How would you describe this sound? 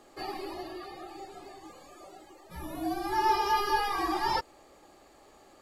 strange sound design, . Second step of processing of the bunker singing sample in Ableton. Added Waves's R360 (binaural reverb, or I think 5.0 reverb ).